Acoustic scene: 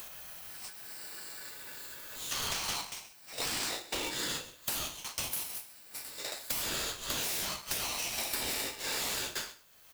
restroom